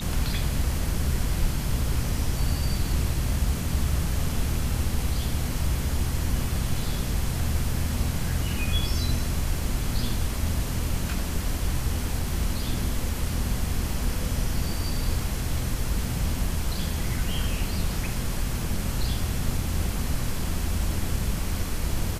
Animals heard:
Black-throated Green Warbler, Blue-headed Vireo, Swainson's Thrush, Yellow-bellied Flycatcher